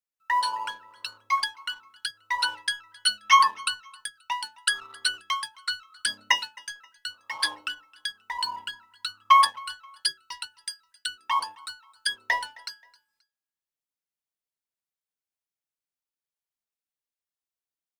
kaivo bleepseek high
high-pitched blippy synth sequence pitched melodic
sequence, loop, seq, blippy, synthline